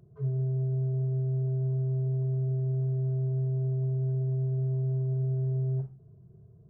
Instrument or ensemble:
renaissance organ